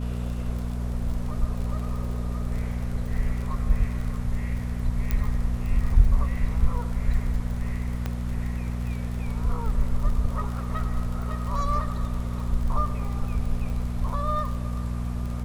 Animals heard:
Canada Goose, Mallard, Red-winged Blackbird, Tufted Titmouse, unidentified bird